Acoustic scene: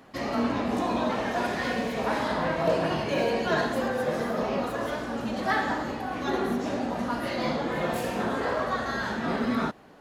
crowded indoor